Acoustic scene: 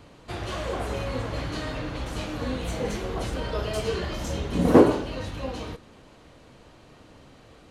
cafe